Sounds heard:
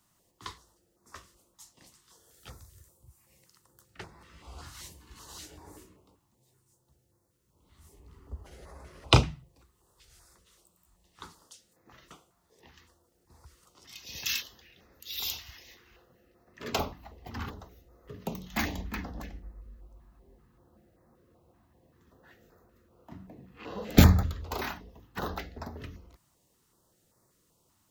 wardrobe drawer open close